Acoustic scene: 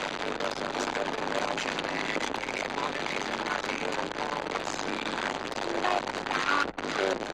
car